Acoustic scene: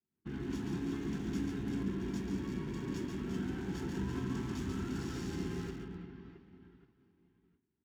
park